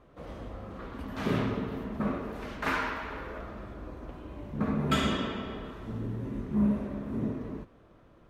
ambient hotel lobby
ambient, hotel